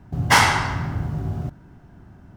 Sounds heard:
clapping, hands